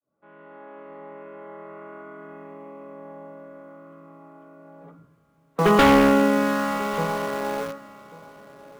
Upright Piano Dark Random 6
Playing around trying to make dark atmospheres with an upright piano. Recorded with RODE NT4 XY-stereo microphone going into MOTU Ultralite MK3.
close-mic, Rode-NT4, upright-piano, xy-stereo